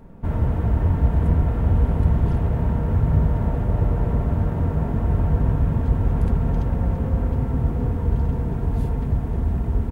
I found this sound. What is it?
Car interior driving Impala-7eqa 01-02
Recorded with Zoom H4N, ambience recording. Basic low cut filer applied.
ambience, backgrounds, field-recording